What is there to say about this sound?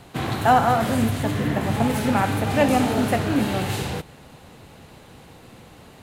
Sitting in the Postoffice in Jerusalem, waiting in the queue to buy one stamp for a postcard. eventually the announcement for the next customer to proceed to the counter.